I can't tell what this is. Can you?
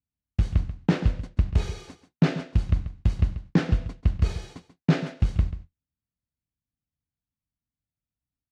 Drumloop with fx processing